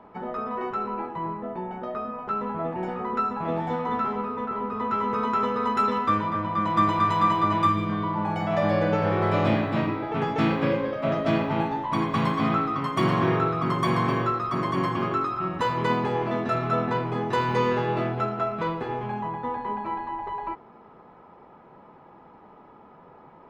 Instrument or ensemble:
solo piano